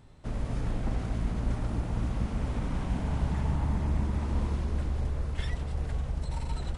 Deisel locomotive and crossing bell
Crossing bell and diesel locomotive. Locomotive goes from stop to a slow start with crossing bell. Recorded in Dillsboro, NC. Part of the Smoky Mountain Railway.